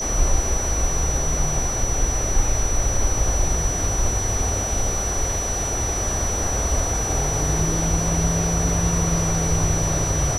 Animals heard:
Song Sparrow